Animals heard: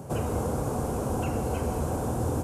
Red-bellied Woodpecker